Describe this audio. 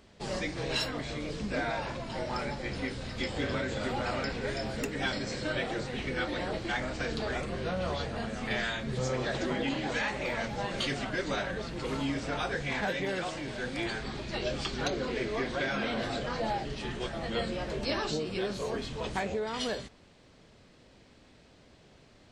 Lively Lunch Hour at Nautilus Diner, Madison, NJ
Recorded when my Husband & I were having lunch at our favorite diner. Lively crowd, some dishes and restaurant sounds.
Chatter, Crowd, Lively, Lunch, Restaurant